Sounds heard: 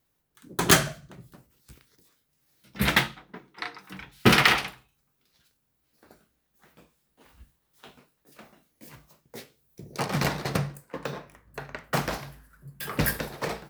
door open close, footsteps, wardrobe drawer open close, window open close